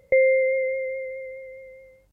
Vibrato Vibraphone C
Programmed into Casio CT 1000p Vintage Synth
1000p, Casio, CT, Synth, Vintage